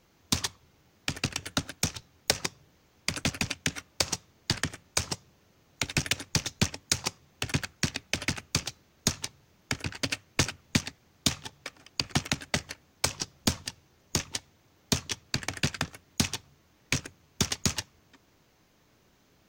Keyboard typing numbers
computer, keyboard, numbers, typing